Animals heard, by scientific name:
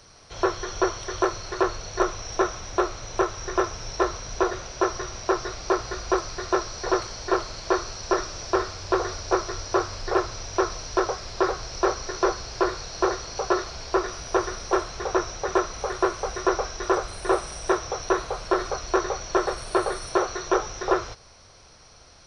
Boana faber